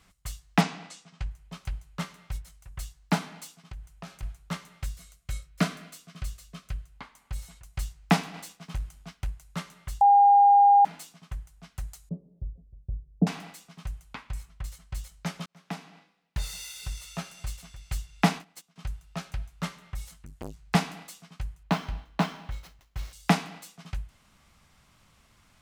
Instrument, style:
drum kit, funk